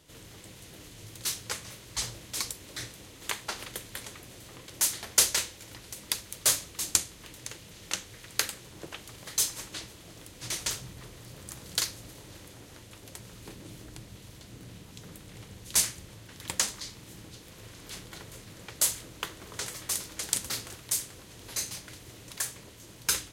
Stereo Rain + Thunder + Hail Storm (Indoor Recording)
The rest of the thunderstorm recorded from inside my apartment next to the window. Yo can hear the hail impacts on the glass.
ambiance, ambience, ambient, binaural, cars, france, hail, lightning, rain, rainstorm, rumble, soundscape, storm, street, thunder, thunder-storm, thunderstorm, town, weather, window